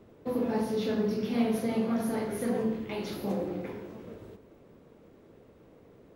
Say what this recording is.
Airport announcement. Recording chain: Panasonic WM61-A microphones - Edirol R09HR recorder.